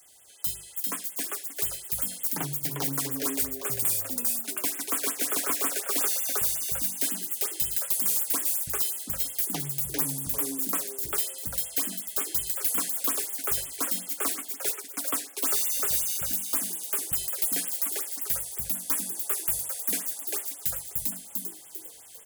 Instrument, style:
drum kit, latin